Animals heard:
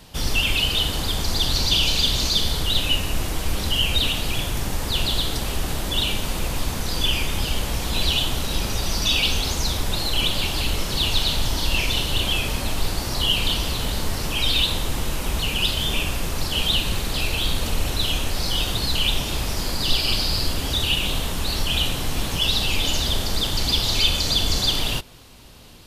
Chestnut-sided Warbler, Ovenbird, Pine Warbler, Red-eyed Vireo, Rose-breasted Grosbeak